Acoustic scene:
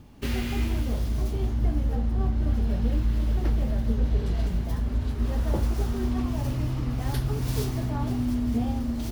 bus